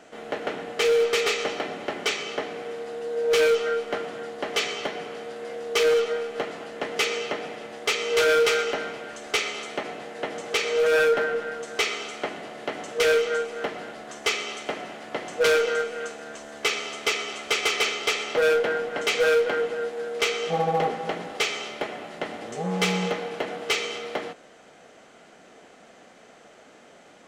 3darkboys bsides
recorded this at friends haunted house. paranormal activity is present on tape. use with caution.
ambient, distortion, talking, guitar, electronic, ms20, downtempo, ghost, creepy, garbage, steve, sad, beat, paranormal, rubbish, recorder, funny, electro, brule, birthday